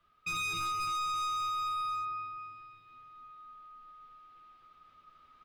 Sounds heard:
keyboard (musical), musical instrument, music